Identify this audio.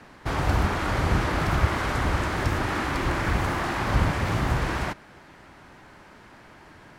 4ch surround recording of a bike riding through city traffic (Leipzig/Germany) on an evening in late spring.
Recorded with a Zoom H2 with a Rycote windshield in a shock mount fastened to the center frame above the pedals.
All recordings in the set are raw from the recorder and will usually need a hi-pass filter to deal with the rumble.
Starting to ride after waiting at a red light, turning into a major 4-lane road and riding on a cycle-lane next to the road. Some passing cars and voices of pedestrians can be heard. At the end, stopping again at a red light.
These are the FRONT channels, mics set to 90° dispersion.